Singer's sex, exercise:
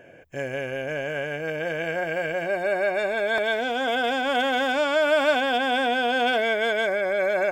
male, scales